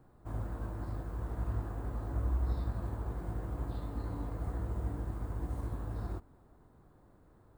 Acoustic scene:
park